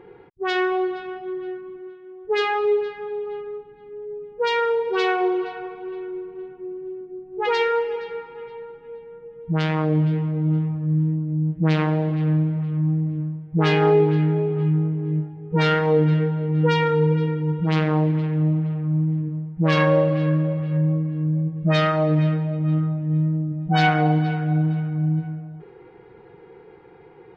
Flutter wave melody
a Flutter Wave synth created on a MIDI keyboard
to use just show me in comments
Electro, melody, Pop